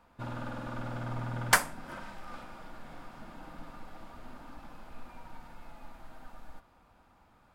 FX ORGAN HAMMOND M111 STARTUP RUNNING AND SHUTDOWN
Sound of a Hammond M-111 organ engine. Startup, sound of it running for about 10-15 seconds, and then shutdown. Microphone placement in front of the cabinet. Recorded with a Tascam DR-40.